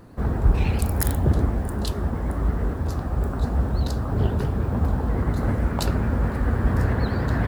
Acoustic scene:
residential area